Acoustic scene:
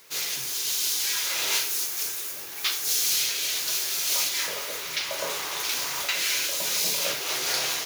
restroom